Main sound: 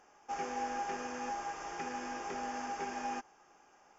slide rail